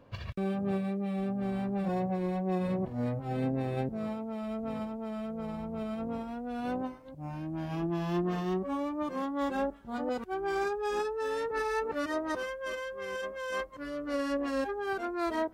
crazy accordion
crazy, accordion